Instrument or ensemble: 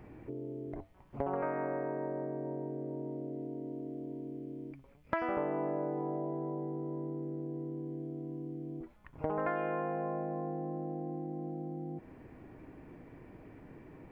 electric guitar